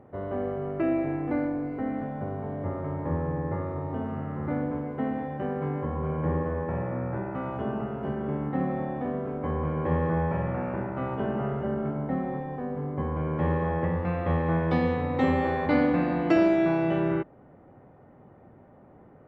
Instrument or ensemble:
solo piano